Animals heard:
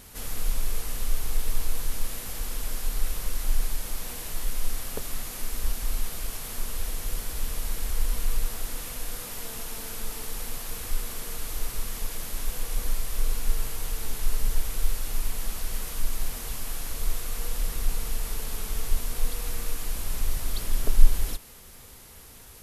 House Finch